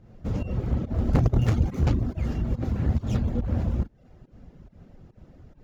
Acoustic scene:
subway station